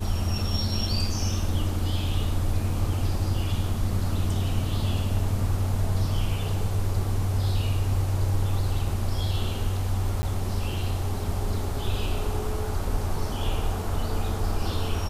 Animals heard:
Black-throated Green Warbler, Red-eyed Vireo